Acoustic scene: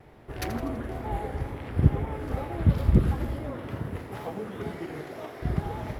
residential area